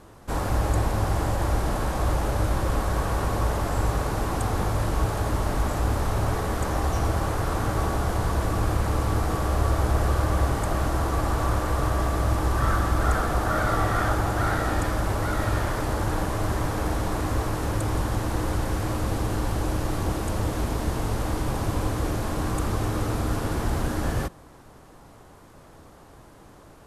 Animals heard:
American Crow